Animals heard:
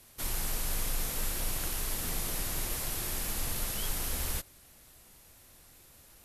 House Finch